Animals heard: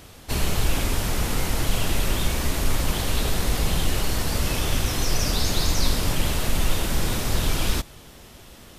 Chestnut-sided Warbler, Eastern Wood pewee, Red-eyed Vireo